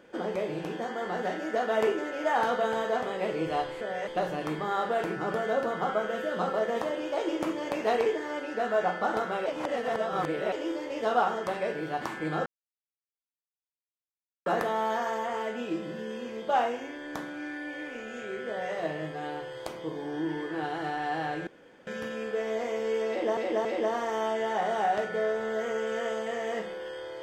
Carnatic varnam by Prasanna in Saveri raaga
Varnam is a compositional form of Carnatic music, rich in melodic nuances. This is a recording of a varnam, titled Sarasuda Ninne Kori, composed by Kotthavaasal Venkatrama Iyer in Saveri raaga, set to Adi taala. It is sung by Prasanna, a young Carnatic vocalist from Chennai, India.
music, carnatic, carnatic-varnam-dataset, iit-madras, varnam, compmusic